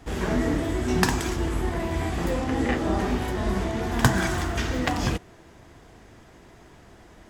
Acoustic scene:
restaurant